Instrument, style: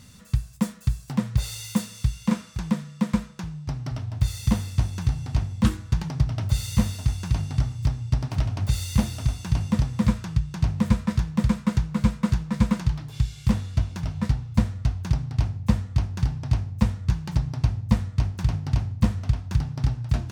drum kit, jazz